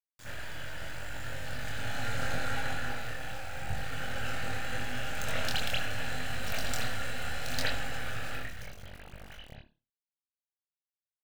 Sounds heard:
running water